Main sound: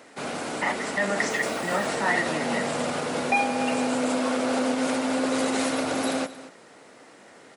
bus